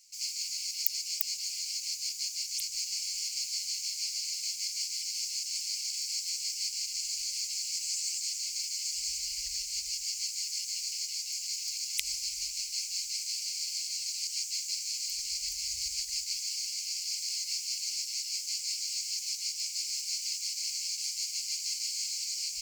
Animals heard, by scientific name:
Tylopsis lilifolia